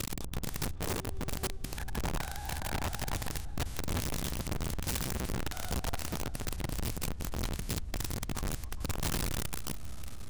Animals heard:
Hawaiian Petrel